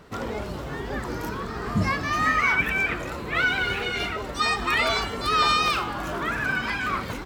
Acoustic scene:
park